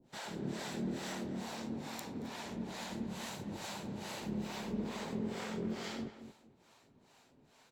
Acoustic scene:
street